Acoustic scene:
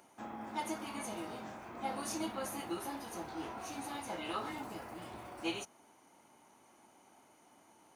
bus